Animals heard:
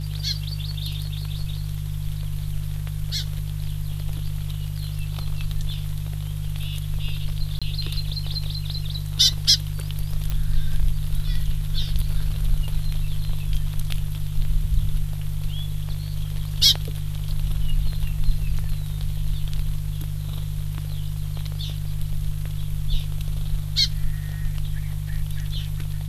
Erckel's Francolin, Hawaii Amakihi